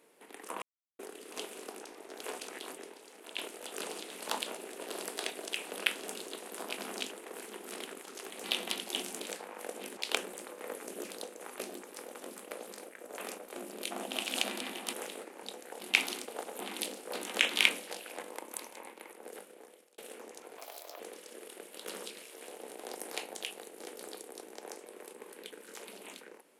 Dripping Gushing Water Sequence
Water dripping on wet towel in bathtub from turkey baster; Then stream of water being poured onto towel. Tascam DR-05. Processed using some noise gating and EQ filtering Logic 10.5.
Pouring, Foley, Sound, Water, EFX, Dripping